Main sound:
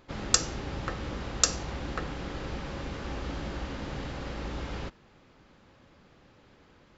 valve